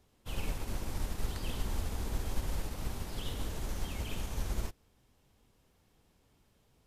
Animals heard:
Red-eyed Vireo